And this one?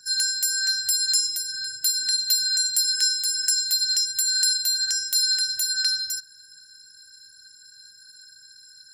The ringing of a bell.